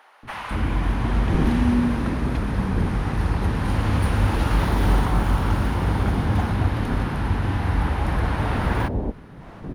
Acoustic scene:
street